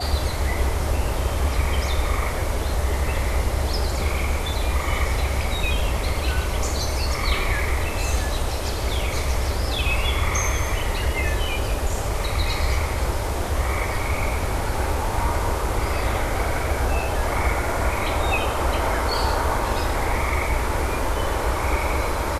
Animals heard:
Gray Catbird